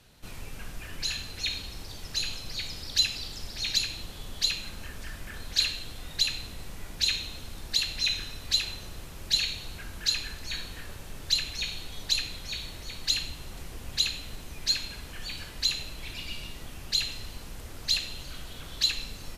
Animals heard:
American Robin, Ovenbird